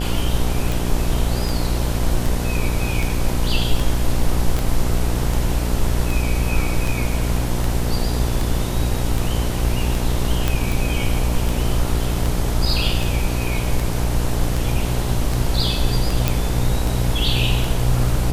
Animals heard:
Eastern Wood pewee, Red-eyed Vireo, Scarlet Tanager, Tufted Titmouse